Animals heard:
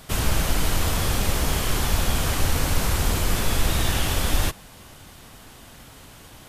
Blue Jay